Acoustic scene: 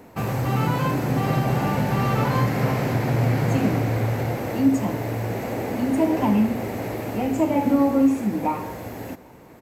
subway station